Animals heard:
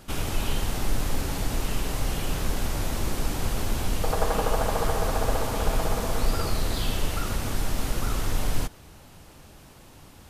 American Crow, Eastern Wood pewee, Pileated Woodpecker, Scarlet Tanager